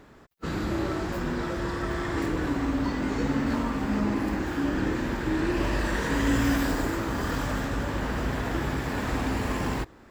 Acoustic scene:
street